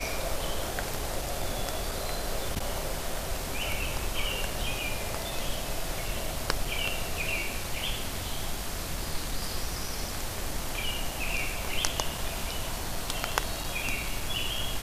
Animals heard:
American Robin, Black-throated Blue Warbler, Hermit Thrush